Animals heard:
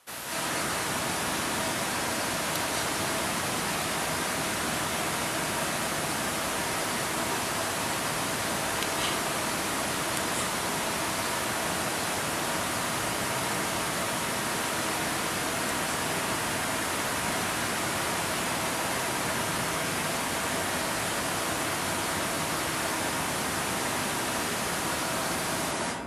Gray-crowned Rosy-Finch